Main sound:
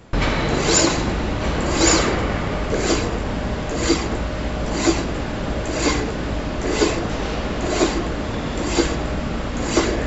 slide rail